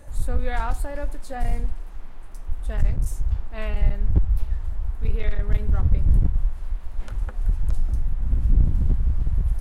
All talking about location, small bit of recording at end for raindrop.